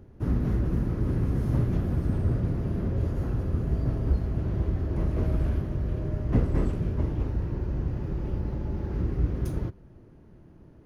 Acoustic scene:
subway